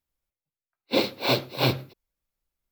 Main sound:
sniff